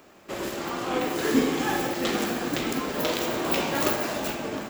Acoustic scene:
crowded indoor